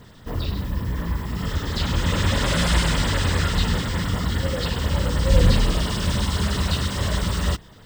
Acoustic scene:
residential area